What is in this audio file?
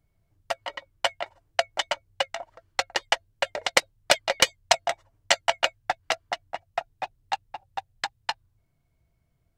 Two coconut shells clacked together to sound like a galloping horse on cobble stone.